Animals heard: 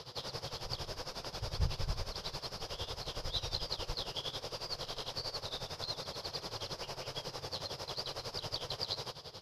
Eurasian Skylark